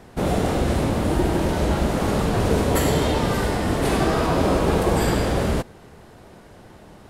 ambience Vienna Mitte shopping mall TheMall 2nd floor
Ambience recording of the 2nd floor in the shopping mall "The Mall" in Vienna, Austria.
Recorded with the Zoom H4n.